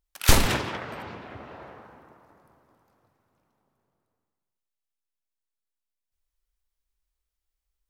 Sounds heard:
gunshot and gunfire, explosion